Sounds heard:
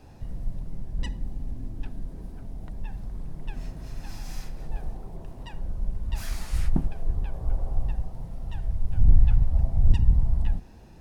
wind, bird, wild animals, animal